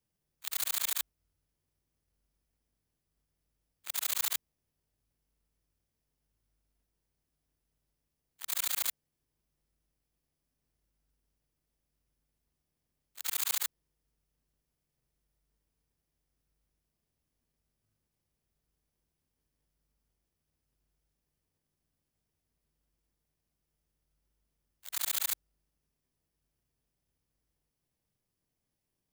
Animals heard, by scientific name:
Antaxius difformis